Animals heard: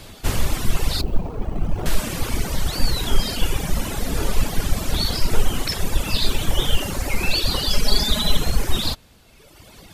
Eastern Wood pewee, Hairy Woodpecker, Mourning Warbler, Red-eyed Vireo, Scarlet Tanager